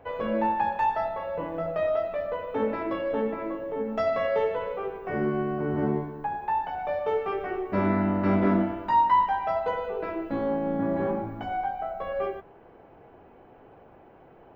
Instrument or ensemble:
solo piano